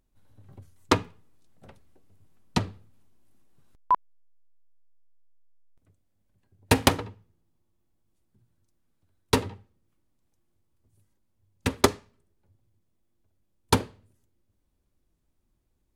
Cupboard door
catering, empty, field-recording, kitchen, sink, stereo, water